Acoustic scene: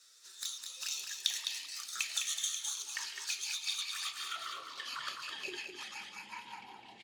restroom